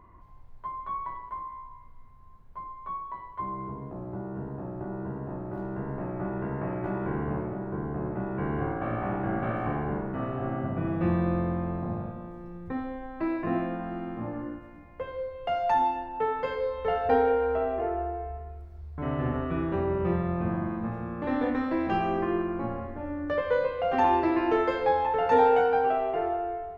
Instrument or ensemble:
solo piano